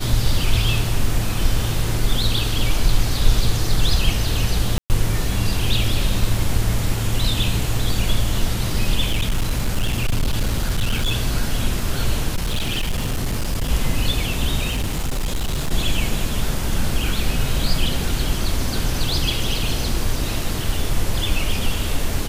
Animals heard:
American Crow, Black-and-white Warbler, Hermit Thrush, Ovenbird, Red-eyed Vireo